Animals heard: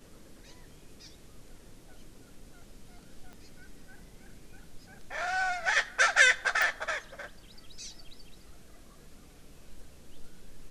Erckel's Francolin, Hawaii Amakihi